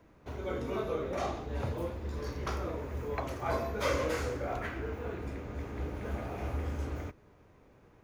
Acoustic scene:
restaurant